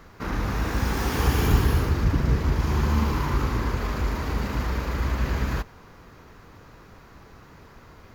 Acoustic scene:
street